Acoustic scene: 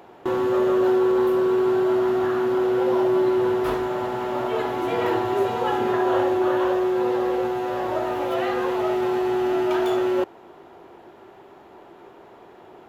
cafe